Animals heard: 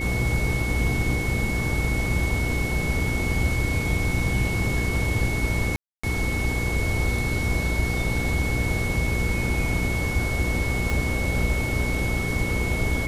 Tufted Titmouse